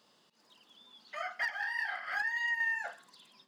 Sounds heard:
chicken and rooster, fowl, livestock and farm animals and working animals, animal